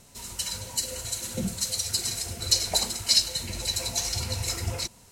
Gas Water Boiler
Recording of a relatively loud domestic gas boiler. The time clock is audible and clicks regularly. Recorded on a Wileyfox Storm phone.
ticking, bubbling, rumble, creak